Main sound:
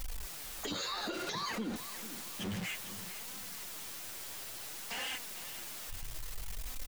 cough